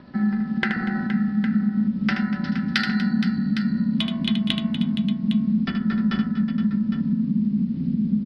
stainless steel pole beating